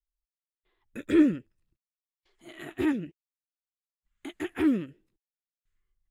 Middle Age - Female - Clearing Throat
I drank a Coke before recording and the result was a lot of throat clearing during my narration. These are all real / genuine attempts at clearing my throat.
phlegm, clearing, throat, ahem, female, middle-age, smoker, mucous